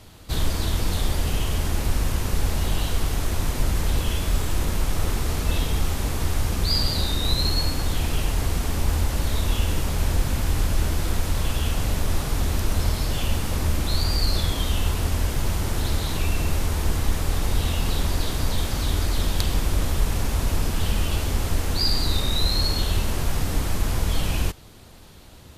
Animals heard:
Eastern Wood pewee, Ovenbird, Red-eyed Vireo